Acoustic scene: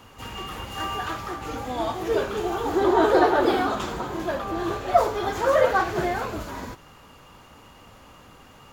crowded indoor